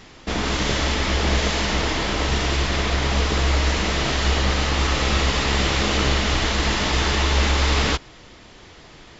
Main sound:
fan